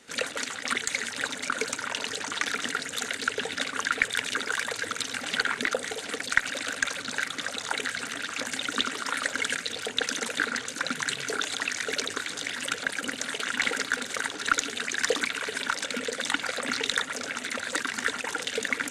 River Flow Loop
ambient, babbling, bubbling, flowing, meditative, relaxation, relaxing, river, splash, stream, trickle, trickling